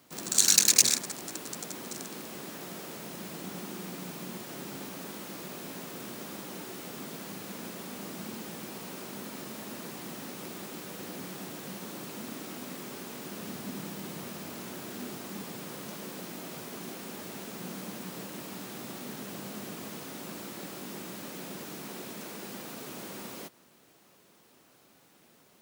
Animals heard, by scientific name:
Chorthippus biguttulus